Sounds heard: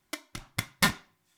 zipper (clothing), domestic sounds and home sounds